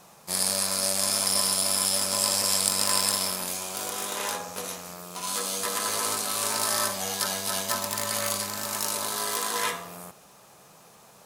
The sounds of an air chisel
industrial, factory